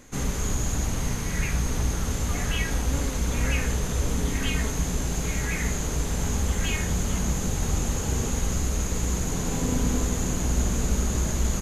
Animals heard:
Long-tailed Manakin